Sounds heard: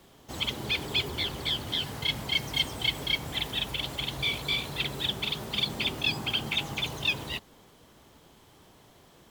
bird, wild animals, animal